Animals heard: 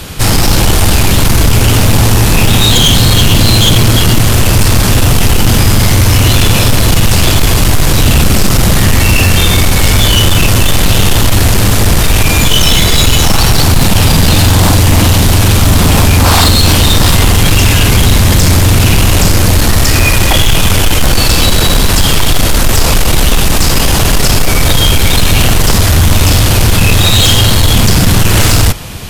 Brown Creeper, Eastern Chipmunk, Hermit Thrush, Red-eyed Vireo